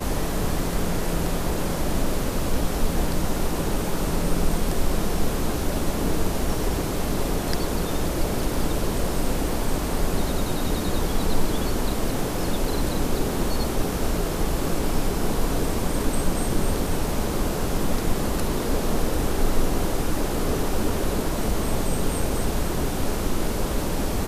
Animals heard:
Blackpoll Warbler, Winter Wren